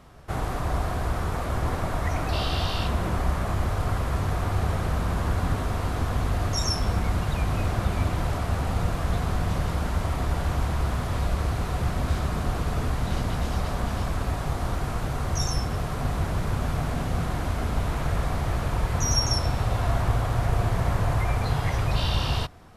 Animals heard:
Red-winged Blackbird